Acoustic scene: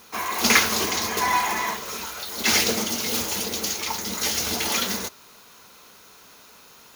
kitchen